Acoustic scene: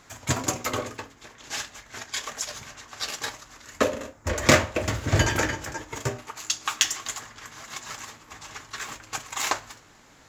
kitchen